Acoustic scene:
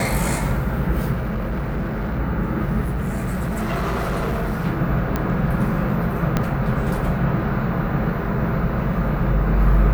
elevator